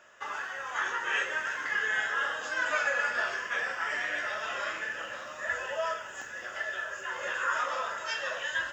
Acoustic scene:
crowded indoor